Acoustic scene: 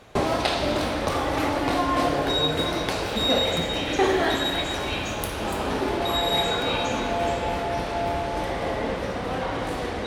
subway station